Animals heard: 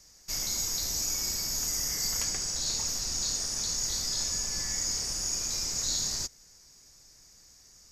Hauxwell's Thrush